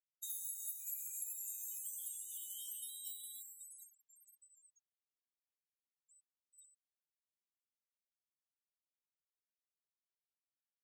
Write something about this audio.
Close-mic of a chime bar made from various size house keys, strumming from low to high pitch. This was recorded with high quality gear.
Schoeps CMC6/Mk4 > Langevin Dual Vocal Combo > Digi 003